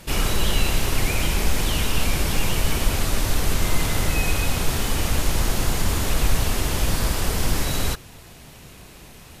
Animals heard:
Black-throated Green Warbler, Hermit Thrush, Scarlet Tanager